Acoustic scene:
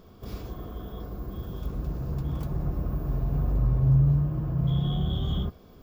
bus